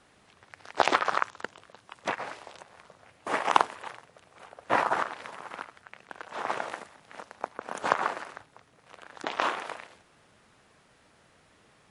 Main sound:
footsteps